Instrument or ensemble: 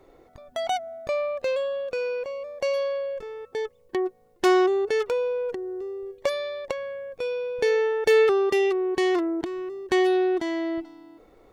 acoustic guitar